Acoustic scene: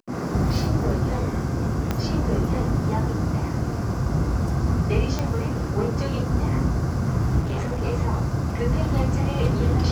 subway